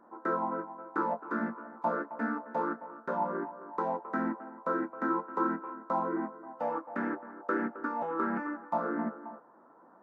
jazzy steppin (consolidated)
kinda neat for jazzy stuff, made in FL Studio with Velvet